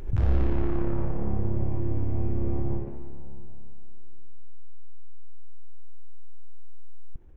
Angry Boat 4
My take on the epic and ominous orchestral "BRRRRRRRRRM" sound often found in movie trailers, such as Inception, Shutter Island and Prometheus. I've nicknamed it the 'Angry Boat'.
This is Angry Boat sound 4, which has a digital distortion effect to give it a more robotic sound.
Made with Mixcraft.
angry-boat, BRRRRRRRRRRRRM, distortion, epic, horn, Inception, movie-trailer, ominous, Prometheus, Shutter-Island, strings, tension, trailer-music